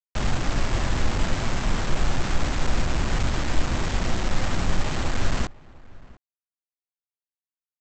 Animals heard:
Black-throated Green Warbler, Ovenbird, Winter Wren